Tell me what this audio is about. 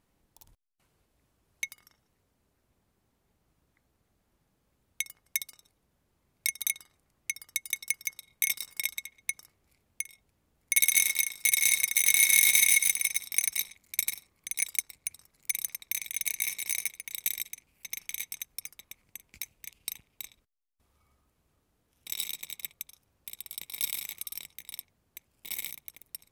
arroz cayendo
drop, arroz, ceramica, vaso, close-up, rice, tela